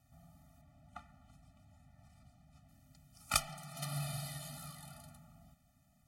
Kellokorttilaite, leimauksia / Old time clock from the 1960s, several clock in, punch in sounds, echoing
Vanha kellokorttien leimauslaite, 1960-luku. Leimauksia hieman kaikuvassa tilassa.
Paikka/Place: Suomi / Finland / Helsinki
Aika/Date: 1969
Clock, Clock-in, Field-Recording, Finland, Finnish-Broadcasting-Company, Kellokortti, Kellokorttilaite, Leimata, Leimaus, Punch-in, Soundfx, Suomi, Tehosteet, Time-clock, Voimajohdot, Yle, Yleisradio